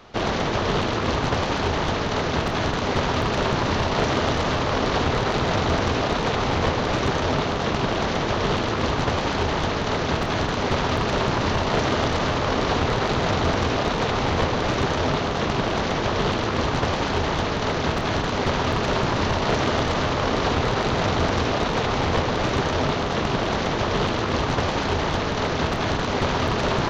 Remix: Robust rain. It's ready to put in your MP3 player on repeat, for blocking out noise and helping you sleep. I started with sample 28026, Heavy Rain, nicely recorded by Percy Duke and added my own edits for this application.